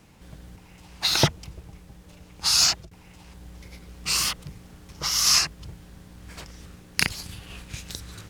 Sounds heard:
writing, domestic sounds and home sounds